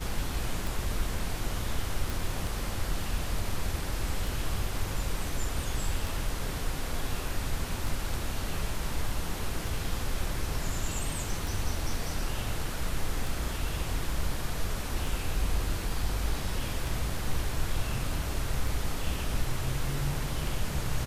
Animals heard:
Blackburnian Warbler, Red-eyed Vireo